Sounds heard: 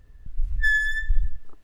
squeak, screech